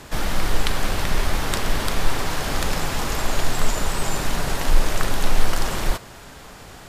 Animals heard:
Blackburnian Warbler